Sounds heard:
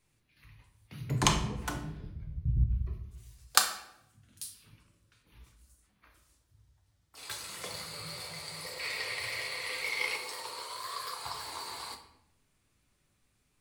door open close, footsteps, light switch, running water